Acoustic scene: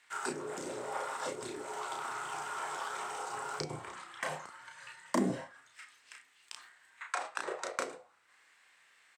restroom